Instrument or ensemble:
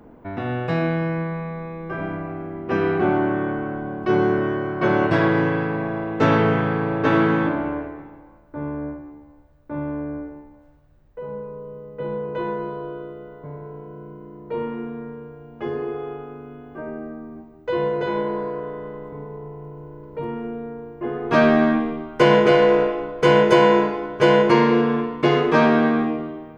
solo piano